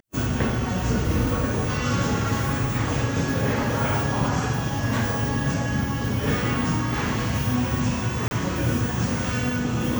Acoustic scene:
cafe